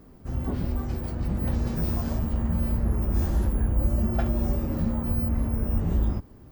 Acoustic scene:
bus